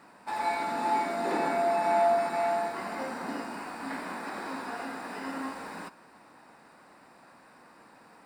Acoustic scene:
subway station